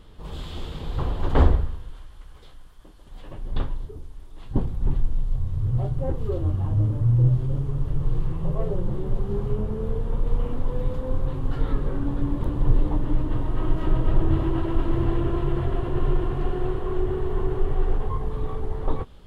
Another recording of EVA, a russian type of subway train on Budapest Metro Line 2. Recorded by my MP3 player.
subway, train, underground, railway, transport, rail